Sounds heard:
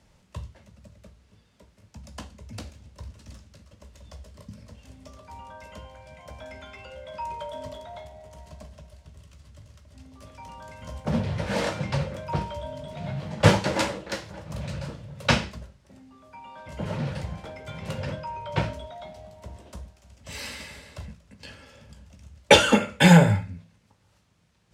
keyboard typing, phone ringing, wardrobe drawer open close